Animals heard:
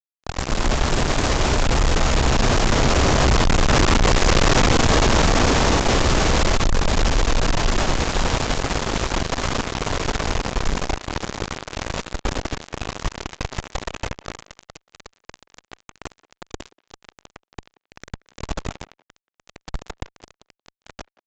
Golden-crowned Kinglet, Red-breasted Nuthatch